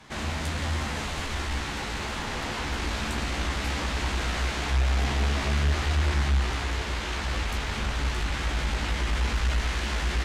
Rain falling on road with moderate traffic
Heavy rain outside falling onto a small road with light traffic.